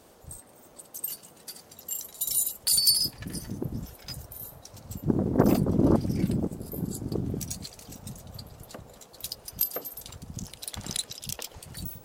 Shuffling Glass 1
Includes some background noise of wind. Recorded with a black Sony IC voice recorder.
breaking, broken, glass, pieces, shards, shuffle, shuffling, smash, tinkling